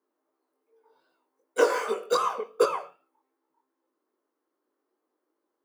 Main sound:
cough